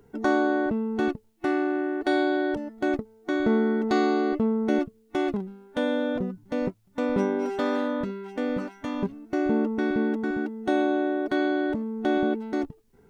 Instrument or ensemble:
acoustic guitar